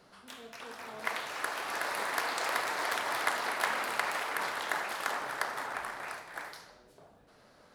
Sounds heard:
applause, human group actions